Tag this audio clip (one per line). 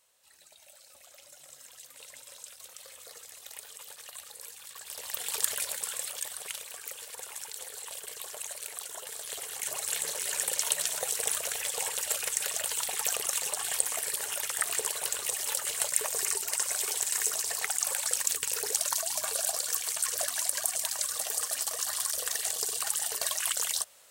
stream
reverberation
trickle
relaxing
water
liquid
creek